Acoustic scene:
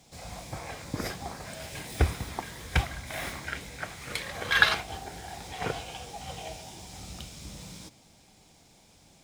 park